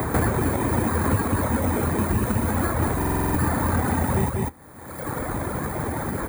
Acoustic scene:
street